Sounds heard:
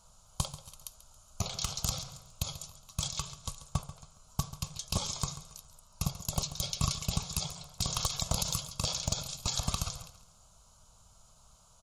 frying (food), domestic sounds and home sounds